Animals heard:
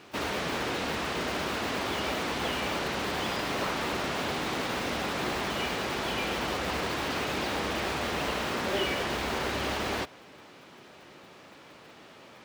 American Robin